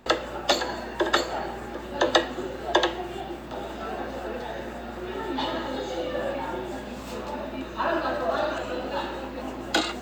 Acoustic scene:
cafe